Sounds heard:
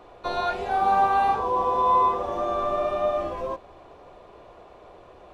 singing, human voice